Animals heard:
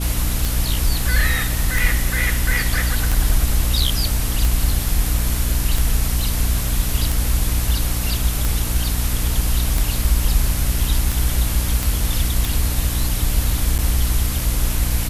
Erckel's Francolin, House Finch